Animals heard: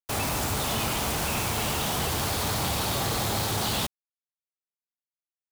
American Robin, Ovenbird, Red-eyed Vireo